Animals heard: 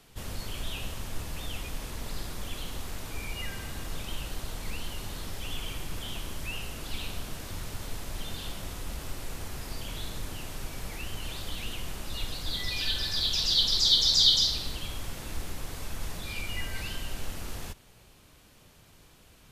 Ovenbird, Red-eyed Vireo, Scarlet Tanager, Tufted Titmouse, Wood Thrush